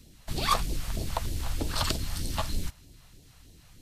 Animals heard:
Red Squirrel